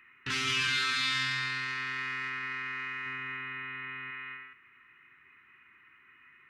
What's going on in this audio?
hard sitar hit